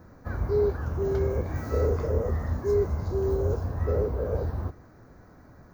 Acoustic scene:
park